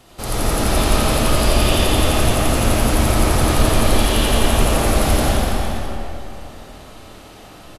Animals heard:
Red-eyed Vireo, Wood Thrush